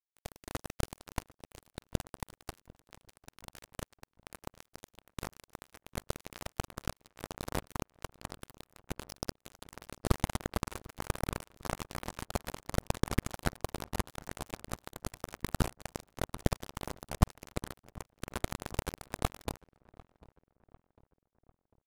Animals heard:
European Starling